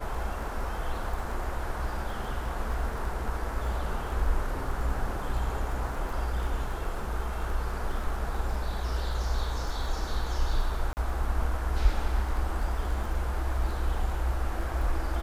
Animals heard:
Black-capped Chickadee, Ovenbird, Red-eyed Vireo